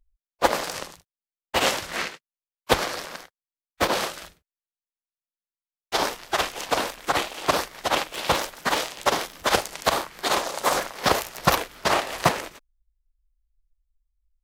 Footsteps Mountain Boots Wet Sand Sequence Mono
Footsteps sequence on Wet Sand - Mountain Boots - Walk (x24) // Run (Sequence) // Jump (x5) // Scuff (x7) // Scrape (x6) //
Gear : Rode NTG4+
boot, boots, feet, foley, foot, footstep, footsteps, jump, land, mountain, run, running, sand, scrape, scuff, shoe, shoes, sprint, step, steps, walk, walking, wet